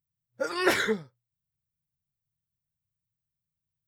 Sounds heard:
sneeze, respiratory sounds